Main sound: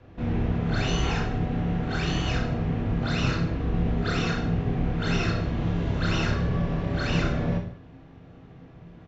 slide rail